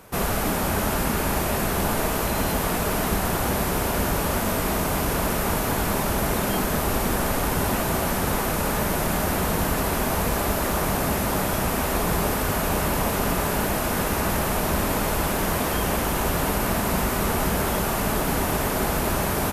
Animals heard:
White-crowned Sparrow